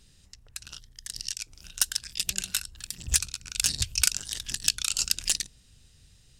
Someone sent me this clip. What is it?
Som de choque/ fricção/ atrito entre bolinhas de gude ou vidro. Gravado em um microfone condensador de diafragma grande para a disciplina de Captação e Edição de Áudio do curso Rádio, TV e Internet, Universidade Anhembi Morumbi. São Paulo-SP. Brasil.
ball, bolinha, friction, glass, gude, marble, shuffle